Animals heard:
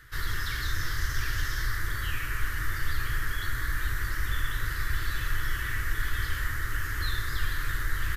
Blue-headed Vireo, Ovenbird, Red-eyed Vireo, Veery